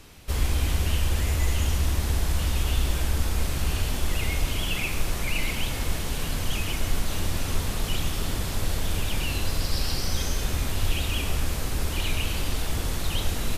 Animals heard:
American Robin, Black-capped Chickadee, Black-throated Blue Warbler, Eastern Wood pewee, Red-eyed Vireo